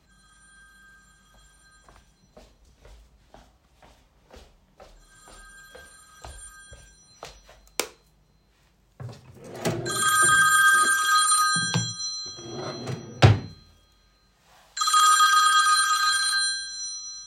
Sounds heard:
footsteps, light switch, phone ringing, wardrobe drawer open close